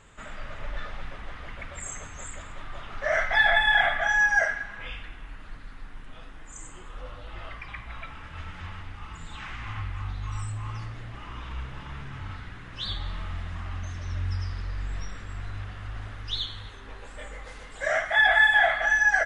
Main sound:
rooster crow